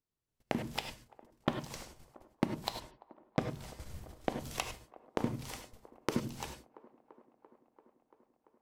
ceramic 08a womanshoes walk
Walking on ceramic tiles: woman's shoes. Recorded with a ZOOM H2 in a bathroom of a house, normalized with Audacity.
footsteps, steps